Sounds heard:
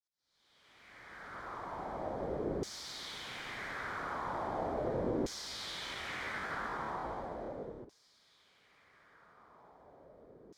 waves and surf, ocean, water